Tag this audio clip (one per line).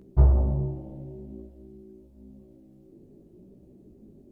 1-shot
drum
multisample
velocity